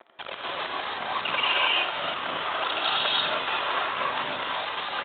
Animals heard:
American Crow, Indigo Bunting, Red-eyed Vireo